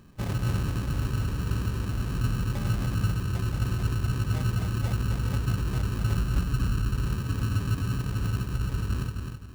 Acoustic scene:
car